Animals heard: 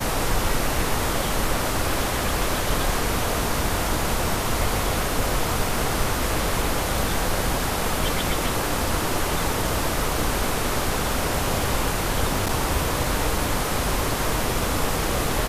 MacGillivray's Warbler, Steller's Jay